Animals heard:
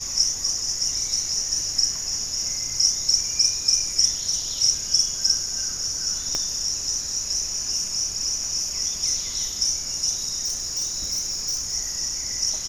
Collared Trogon, Dusky-capped Flycatcher, Dusky-capped Greenlet, Hauxwell's Thrush, Pygmy Antwren, Yellow-margined Flycatcher, unidentified bird